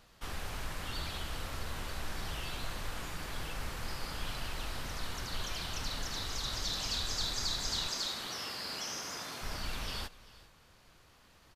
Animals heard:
Black-throated Green Warbler, Louisiana Waterthrush, Ovenbird, Red-eyed Vireo